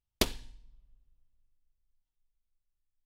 Windows being broken with various objects. Also includes scratching.
breaking-glass, break, window, indoor